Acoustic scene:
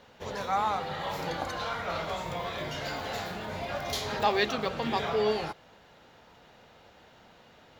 crowded indoor